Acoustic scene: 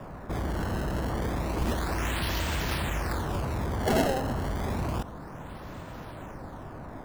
park